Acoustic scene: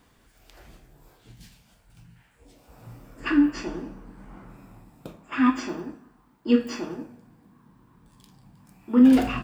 elevator